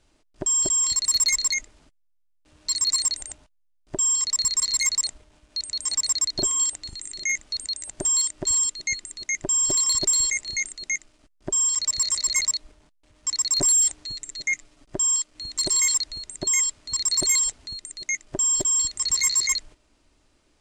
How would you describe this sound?
Great kazoo pointed at folder with the pack: Mc Donalds Happy Meal Handheld Electronic NBA Game Sounds by AMPUL, tried to select remix only showed latest uploads and downloads?